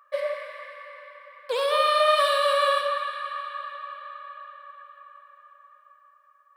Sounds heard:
singing, human voice